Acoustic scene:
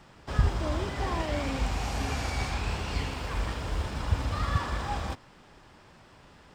residential area